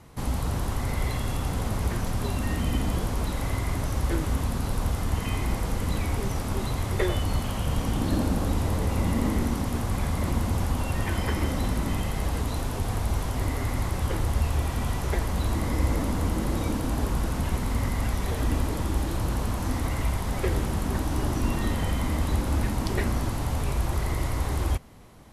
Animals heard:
Wood Thrush